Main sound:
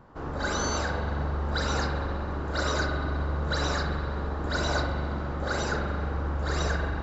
slide rail